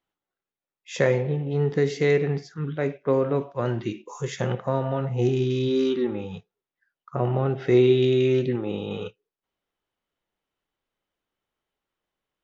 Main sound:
sigh